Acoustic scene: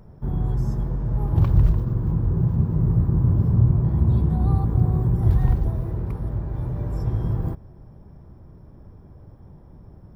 car